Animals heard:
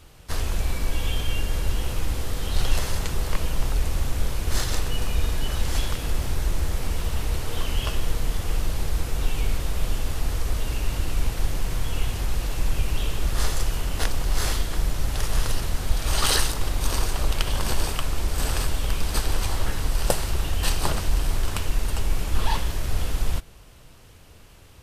Hermit Thrush, Red-eyed Vireo